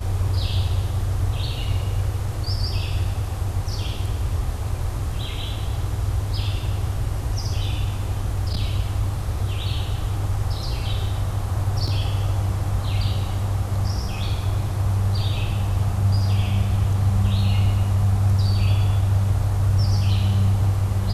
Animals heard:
Red-eyed Vireo